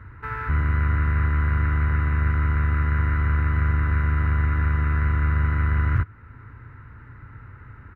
on hold1
analog, comms, communication, digital, distorted, distortion, electronic, field-recording, garbled, government, military, morse, noise, radar, radio, receiver, signal, soundscape, static, telecommunication, telegraph, transmission, transmitter